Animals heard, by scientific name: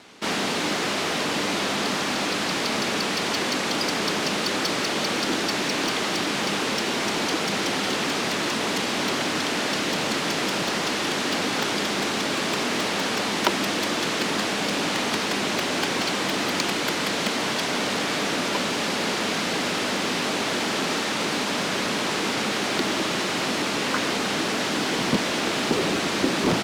Barbitistes fischeri